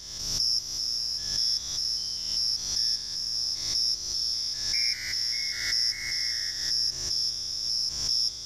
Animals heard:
Buff-throated Woodcreeper, Dusky-throated Antshrike, Gray Antbird, Ringed Antpipit, unidentified bird